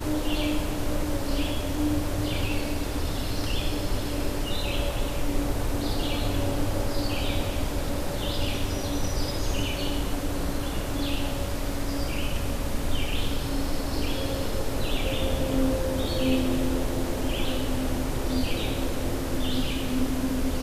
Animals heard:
Black-throated Green Warbler, Pine Warbler, Red-eyed Vireo